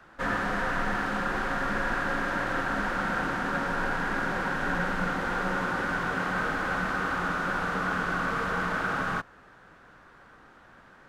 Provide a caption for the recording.
Wind Arid Tempest
Synthetic wind atmosphere created in Reaktor Space Drone, layered and mastered in Logic 7 pro channel EQ, with resonant filter peak automation
wind, arid, tempest, competition, synthetic, atmosphere